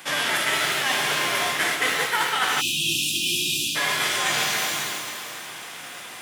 people in tuczno310710
31.07.2010: about 23.00. open-air festival in Tuczno (is a town in Walcz County, West Pomeranian Voivodeship in northwestern Poland) organised by MISIETUPODOBA (artistic association from Poznan). sounds made by talking people, in the background some music. it was after an experimental electro live act.